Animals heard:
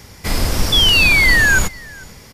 Black-throated Green Warbler